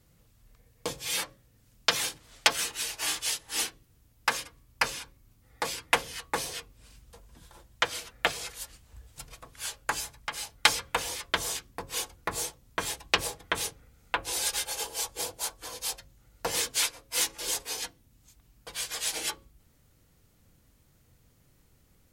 Chalk writing blackboard CsG
blackboard, writing